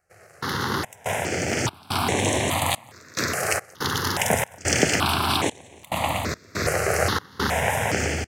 20091216.coming.back
Squeaking door opens, then I walk under heavy rain. Mostly noise of drops falling on umbrella, clicks of a lighter. Shure WL183 capsules, Fel preamp, Olympus LS10 recorder. Registered during the filming of the documentary 'El caracol y el laberinto' (The Snail and the labyrinth), directed by Wilson Osorio for Minimal Films